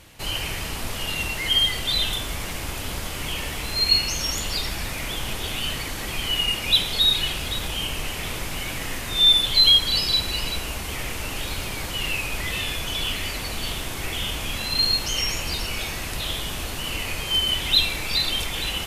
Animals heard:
American Robin, Hermit Thrush